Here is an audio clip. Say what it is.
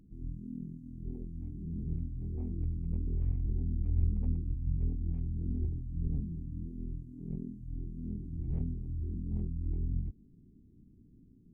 Dead Pulse
Eerie pulsating track based off of soundtracks like the ones in Oculus and The Lazarus Effect.